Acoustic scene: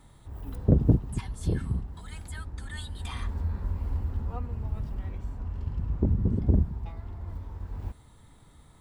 car